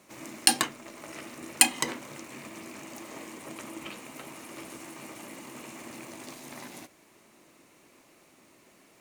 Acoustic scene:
kitchen